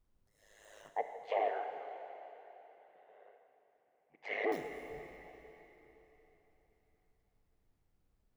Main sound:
sneeze